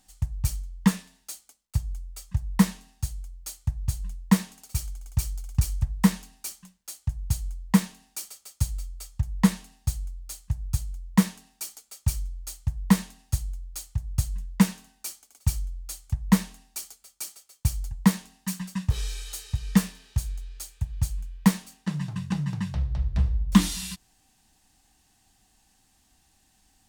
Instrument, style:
drum kit, hiphop